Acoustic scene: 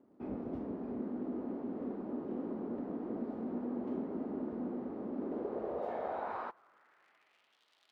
subway station